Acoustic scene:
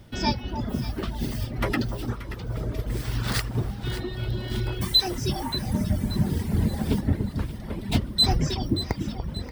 bus